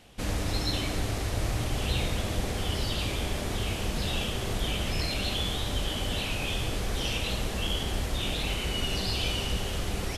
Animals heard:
Red-eyed Vireo, Scarlet Tanager